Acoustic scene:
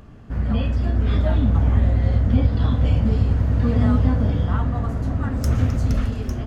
bus